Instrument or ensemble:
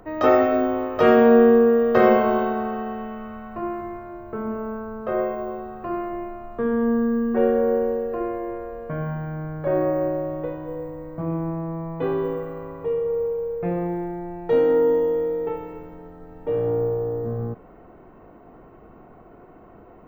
solo piano